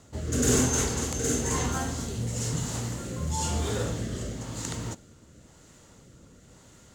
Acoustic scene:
cafe